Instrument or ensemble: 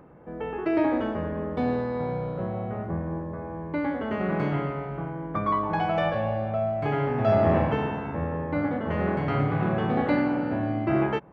solo piano